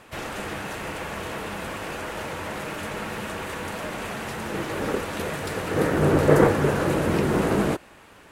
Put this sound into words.
Rain A Little Thunder From Window
Recorded with a Zoom H4n onboard microphones, spur of the moment kind of thing. No checking for an optimal recording position, or levels. I just switched it on, opened the window fully and started recording. The batteries were running on empty so I quickly caught as much as I could.
From, Little